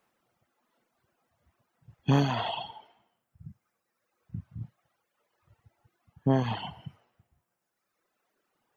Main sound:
sigh